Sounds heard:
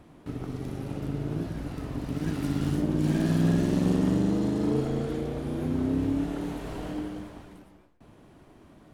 car passing by, traffic noise and roadway noise, motor vehicle (road), vehicle, engine, car